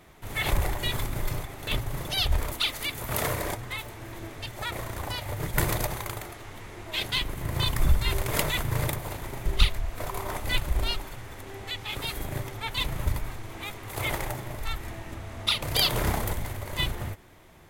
Parrots talking
There are some parrots having a conversation